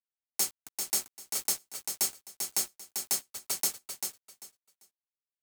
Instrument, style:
drum kit, hiphop